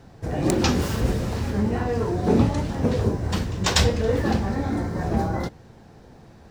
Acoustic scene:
crowded indoor